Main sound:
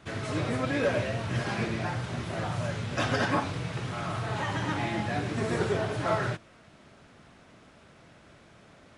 speech